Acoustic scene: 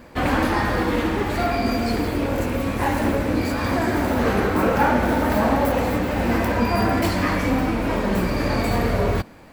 subway station